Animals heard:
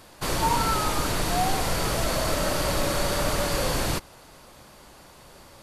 Common Potoo